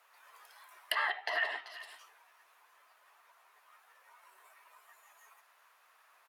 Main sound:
throat clearing